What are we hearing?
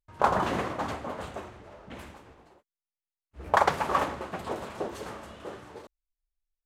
Bowling: Here we have the sounds of a bowling ball hitting the pins in a bowling alley. Not only do you hear the loud crash when contact is being made by the ball but you also hear the pins scatter. There are different variations of the ball hitting the pins to accommodate the user's preferences. They vary in tempo and amplitude. Recorded with the Zoom H6, Rode NTG. Great to add some fun to a soundscape.